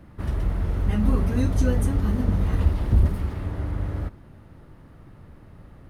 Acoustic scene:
bus